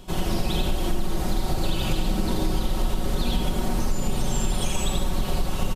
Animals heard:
Blackburnian Warbler, Ovenbird, Red-eyed Vireo